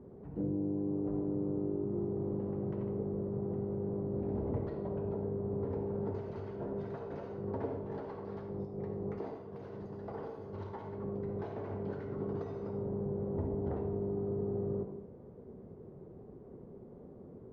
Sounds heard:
cutlery dishes, microwave